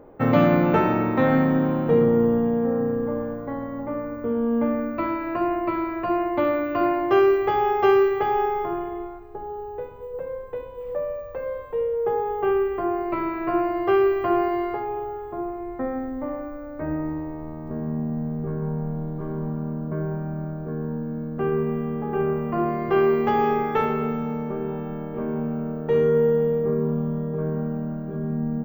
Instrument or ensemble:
solo piano